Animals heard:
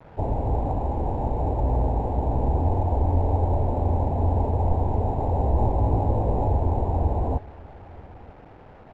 White-breasted Nuthatch